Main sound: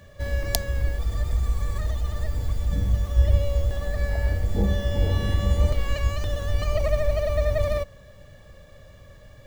mosquito